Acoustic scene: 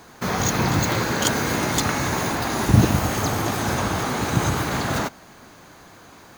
street